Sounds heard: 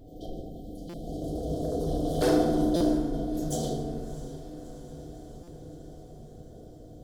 sliding door, door, domestic sounds and home sounds